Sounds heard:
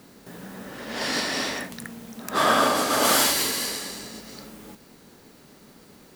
sigh, human voice